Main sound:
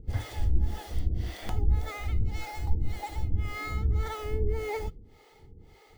mosquito